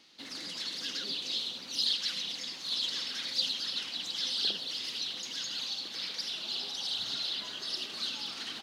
20120429 small village 06
Peaceful spring ambiance with birds chirping and cooing, barking dogs, a distant motorcycle... Recorded in the little town of Paymogo (Huelva province, Andalucia, S Spain) using Frogloggers low-noise stereo pair (BT 172-BI), FEL Battery Microphone Amplifier BMA2, PCM M10 recorder
field-recording, village, Spain, country, ambiance, House-sparrow